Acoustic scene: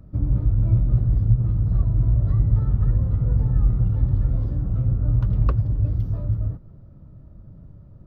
car